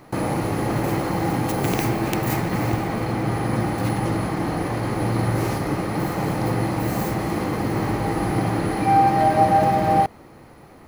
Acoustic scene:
elevator